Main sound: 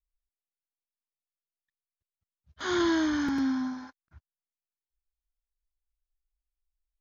sigh